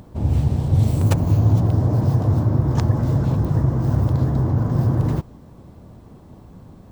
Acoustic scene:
car